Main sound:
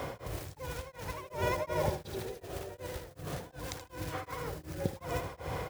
mosquito